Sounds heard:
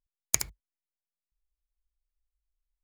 finger snapping, hands